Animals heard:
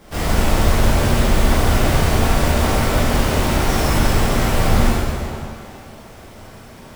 Red-winged Blackbird